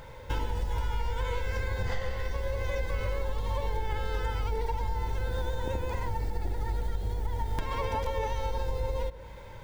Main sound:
mosquito